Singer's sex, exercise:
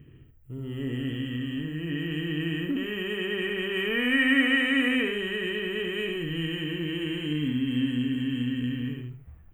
male, arpeggios